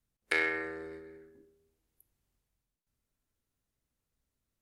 Jew's Harp, Single, A (H4n)
Raw audio of a metal jew's harp being played with the vowel 'A/E' with no vibrato or breathing. Recorded simultaneously with the Zoom H1, Zoom H4n Pro and Zoom H6 to compare quality.
An example of how you might credit is by putting this in the description/credits:
The sound was recorded using a "H1 Zoom recorder" on 11th November 2017.
boing, cartoon, H4, harp, jew, jew-harp, jews, s, single, twang